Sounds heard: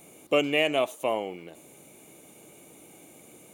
speech, human voice